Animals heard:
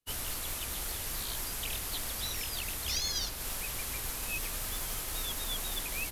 Chinese Hwamei, Eurasian Skylark, Hawaii Amakihi